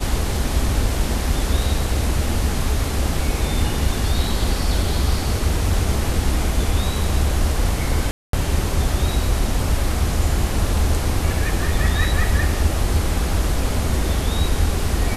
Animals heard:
Common Yellowthroat, Eastern Wood-Pewee, White-breasted Nuthatch, Wood Thrush